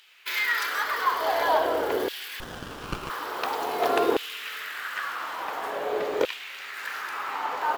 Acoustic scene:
residential area